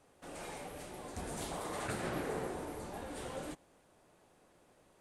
Play Center/Joypark Field Recording at Shopping Mall
The sound of the Play Center inside a shopping mall in Istanbul, Turkey.
You can hear sounds like bowling, people, air hockey.
I recorded this sound with my mobile phone.
You can use this sound any way you want.
air-hockey, airhockey, ambience, ambient, basketball, bowling, children, field, field-recording, gamecenter, joypark, kids, mall, people, play, playcenter, recording